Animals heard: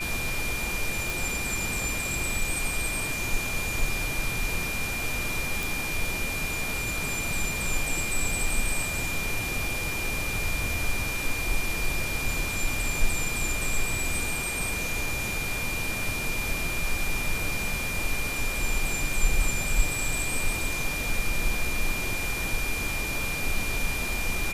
Golden-crowned Kinglet, Red-breasted Nuthatch